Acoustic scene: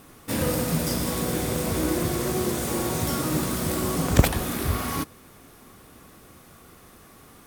restaurant